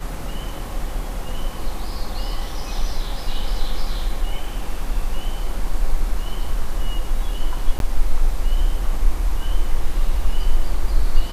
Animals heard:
Northern Parula, Ovenbird, Red-winged Blackbird